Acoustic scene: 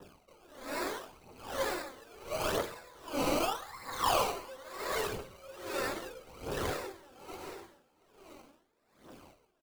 subway station